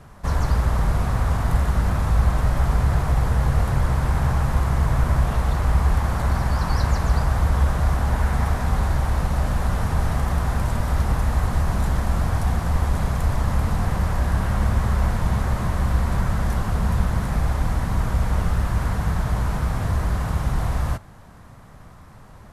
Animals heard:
Yellow Warbler